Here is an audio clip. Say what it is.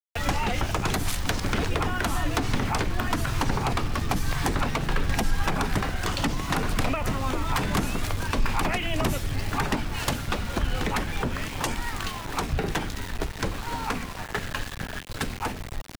I recorded this at the Bellingen Agricultural Show, in Bellingen, New South Wales, Australia in 1999. It is the Snow Glyde Memorial Sprint Woodchop. Most woodchopping races are handicaps; so the slowest axeman starts first and so on. Often it takes three minutes before the fastest axeman begins.
The beauty of this recording is that the axeman start together and gradually fall out of time. Also the harsh Australian country accents that are heard. The expulsion of air through the nostrils by the axemen. The sounds of the poultry in the background, the Poultry Pavilion being next to the woodchopping arena.
This was recorded using aa Tascam Pro DAT with AKG CK 98 shotgun microphone with P12-48 pre-amp, also known as AKG SE300B.
australia, field-recording, wood-chopping-competition